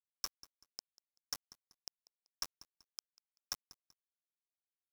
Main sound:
valve